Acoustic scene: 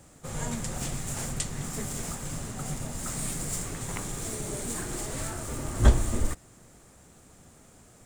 subway